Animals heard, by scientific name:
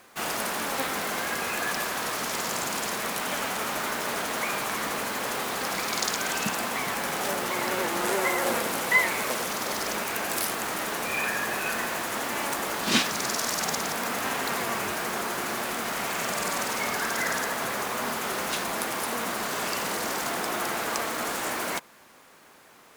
Albarracinia zapaterii